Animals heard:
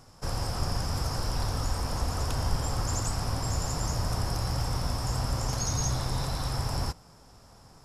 Black-capped Chickadee